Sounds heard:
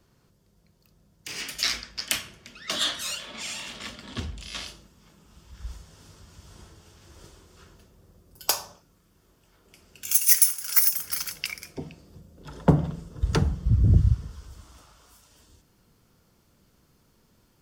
door open close, keychain, light switch, wardrobe drawer open close